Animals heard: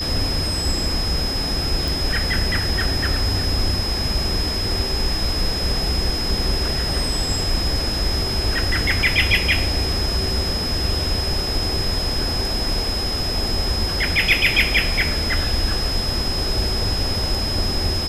American Robin